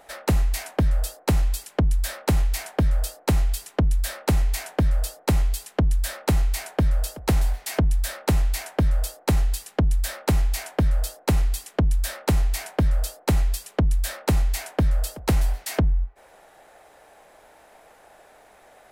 Tight Metallic Drum Loop
Sharp and tightly timed and EQ'd dance drum loop with metallic percussion.